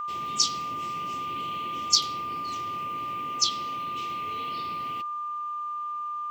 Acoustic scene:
residential area